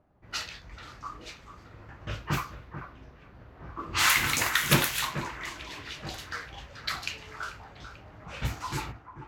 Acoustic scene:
restroom